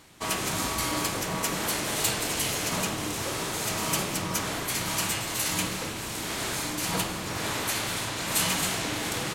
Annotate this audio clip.
02 - armature rolling stock
Sound of rolling armature stock, Recorded on reinforced concrete plant. Recorded on Zoom H6